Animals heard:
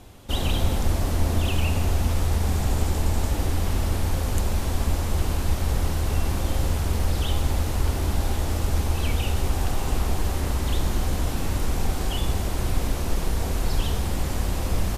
Red-eyed Vireo